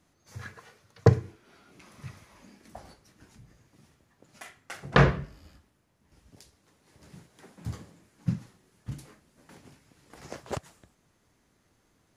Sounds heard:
footsteps, wardrobe drawer open close